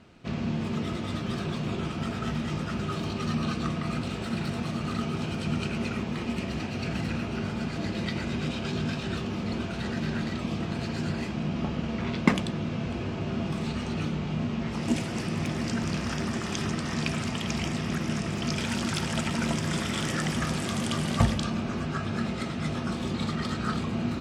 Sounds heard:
running water